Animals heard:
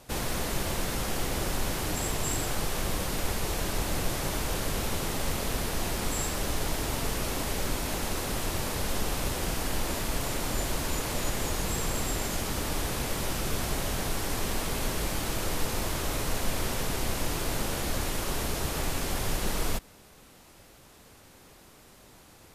Golden-crowned Kinglet